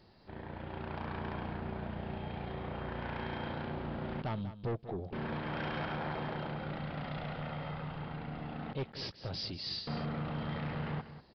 I made this sample using several other sounds, but it is not really a mix, in the sense that sounds replace each other (do not play at the same time). I guess the technique could be named collage or something similar, an attempt at making rhythm from disparate noises. First you hear a copter, which is interrupted a few times by my voice saying words, then enters the sound of a ceremony in a catholic church, clapping hands, a short excerpt from musical instruments, dripping of water, a whistle, and...
experimental, rhythm, collage, voice